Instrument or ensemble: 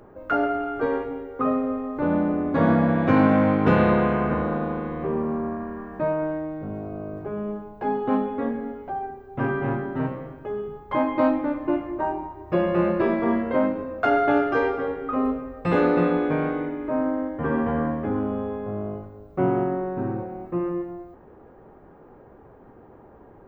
solo piano